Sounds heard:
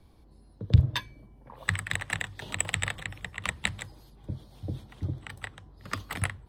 cutlery dishes, keyboard typing